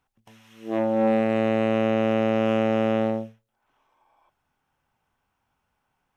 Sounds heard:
wind instrument and woodwind instrument, musical instrument, music